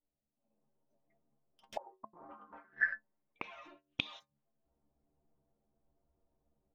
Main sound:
cough